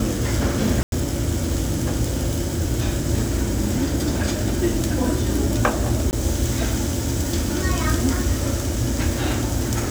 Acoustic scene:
restaurant